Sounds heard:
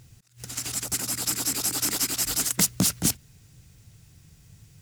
writing, domestic sounds and home sounds